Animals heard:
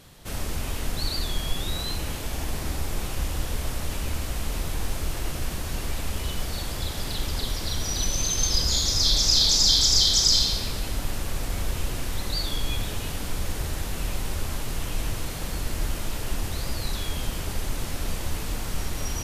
Black-throated Green Warbler, Eastern Wood pewee, Hermit Thrush, Ovenbird